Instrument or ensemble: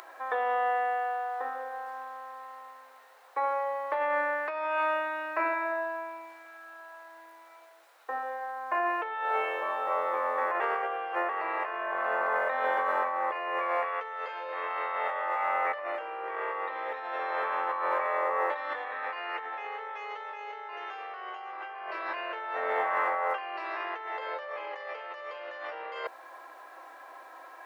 solo piano